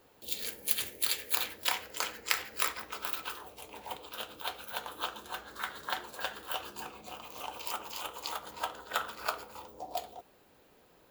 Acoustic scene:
restroom